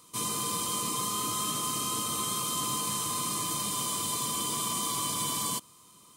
Scary Waterpipe Sound at Apartment Complex
The sprinkler system was on the fritz, making this creepy, slowly-modulating sound like something out of a horror film. Recorded on an iPhone 3GS.
field-recording, strange, weird